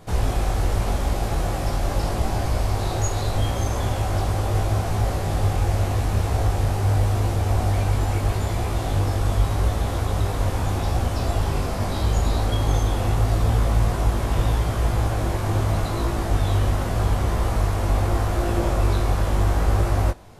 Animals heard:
Blue Jay, Song Sparrow